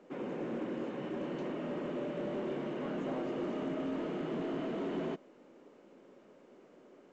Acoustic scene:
subway